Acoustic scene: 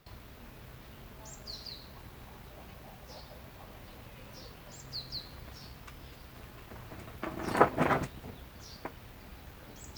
park